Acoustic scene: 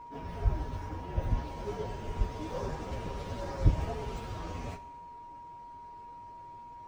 residential area